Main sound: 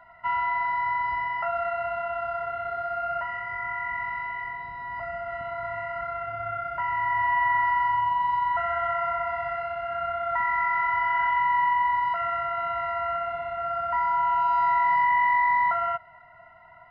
siren